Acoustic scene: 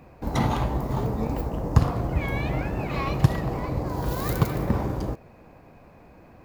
park